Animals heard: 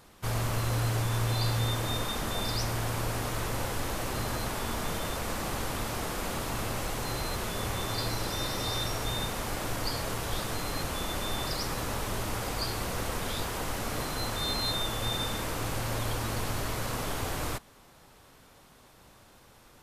Dusky Flycatcher, MacGillivray's Warbler, Mountain Chickadee